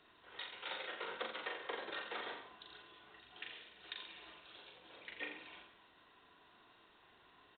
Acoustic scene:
kitchen